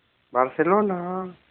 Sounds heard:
human voice